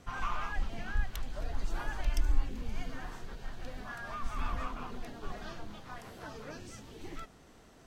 Geese call for food. Greek elderlies' thermal sPA, near the Volvi lake.
Device: ZOOM H2 Recorder.
I made some corrections in Adobe Audition 3.0. Enjoy!